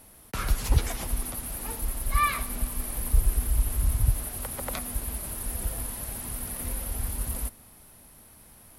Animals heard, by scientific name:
Tettigonia viridissima